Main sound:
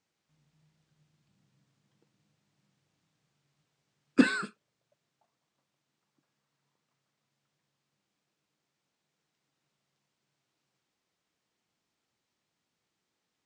throat clearing